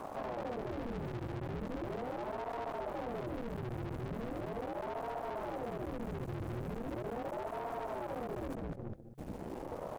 A sort of kind of space truck sounding thing I created in Adobe audition.